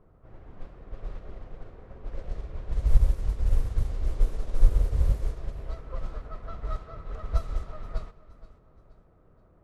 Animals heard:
Canada Goose